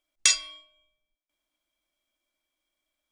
anvil strike 3
The sound of what I imagine a hammer striking an anvil would probably make. This was created by hitting two knives together and resampling it for a lower pitch.